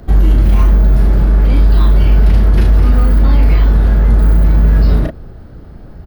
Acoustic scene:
bus